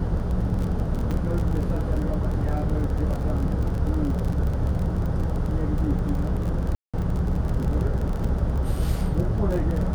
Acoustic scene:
bus